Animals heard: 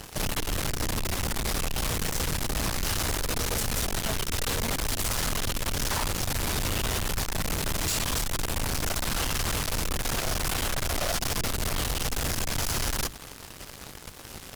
Red-eyed Vireo